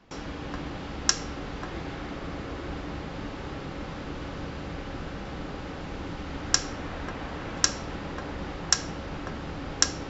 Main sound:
valve